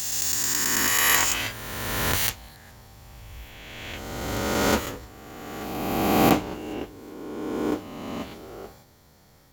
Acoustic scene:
kitchen